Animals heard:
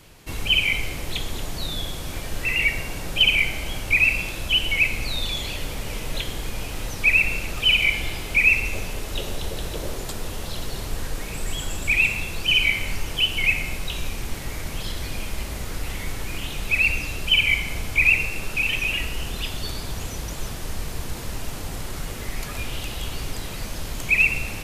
American Robin, Black-capped Chickadee, Red-winged Blackbird, Swainson's Thrush